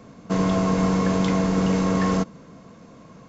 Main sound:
pump